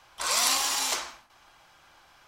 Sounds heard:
engine, drill, power tool, tools